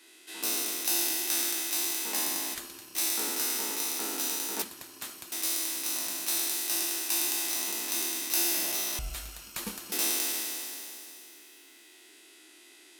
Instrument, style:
drum kit, jazz